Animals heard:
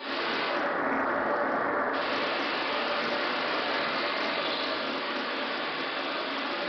Winter Wren